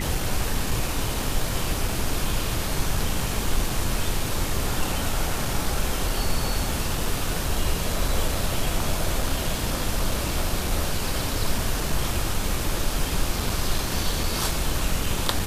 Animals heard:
Black-throated Green Warbler, Hermit Thrush, Ovenbird